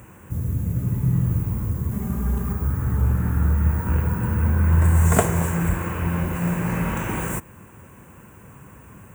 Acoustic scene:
elevator